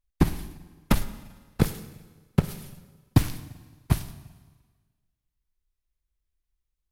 Six footsteps on grass with hiking boots. Each footstep is split by ~250 ms of silence. I layered a thud sound and me moving grass to make it.
Recorded with a H4n 06/06/2020.
Edited in audacity.